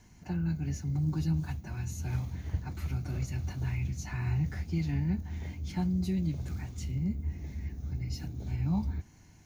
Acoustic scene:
car